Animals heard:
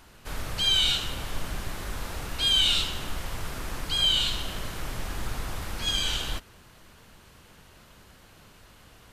Blue Jay